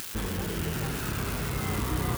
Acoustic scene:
street